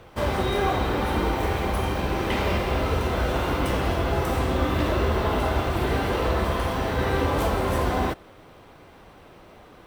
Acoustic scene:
subway station